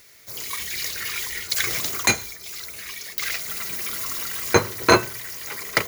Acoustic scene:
kitchen